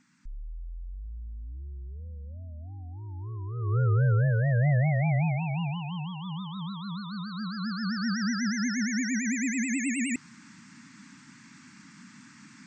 Generated with Cool Edit 96. Sounds like a ufo taking off.